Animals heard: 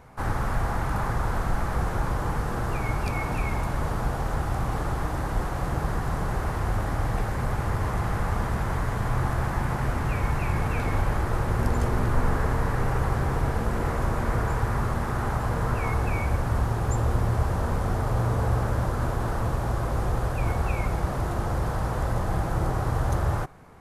Tufted Titmouse